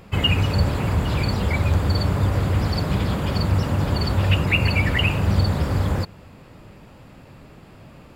It is 5 am. I need some birdsounds for the project I work on. But the city is so loud. I only can do it very early in the morning. the background noise is due to the 1 million airconditioning machines in Abu Dhabi.